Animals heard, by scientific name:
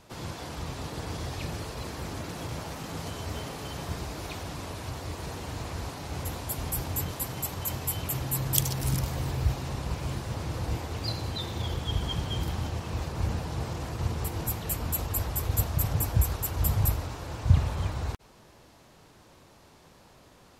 Yoyetta celis